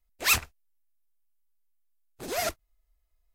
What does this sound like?
pursezipper openandshut home April2012
A close recording of opening and shutting the zipper on my purse/wallet. Recorded with a ZoomH2 for Dare12.